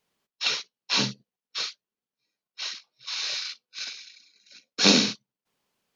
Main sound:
sniff